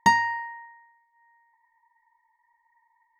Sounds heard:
acoustic guitar, guitar, plucked string instrument, musical instrument, music